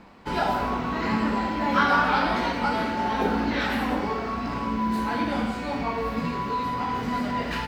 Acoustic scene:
crowded indoor